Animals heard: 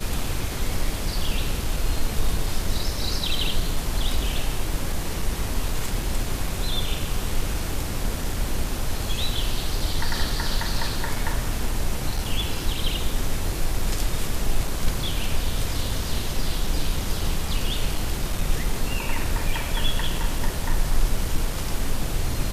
Mourning Warbler, Ovenbird, Red-eyed Vireo, Yellow-bellied Sapsucker